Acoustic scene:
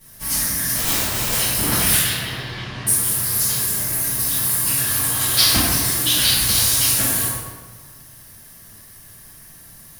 restroom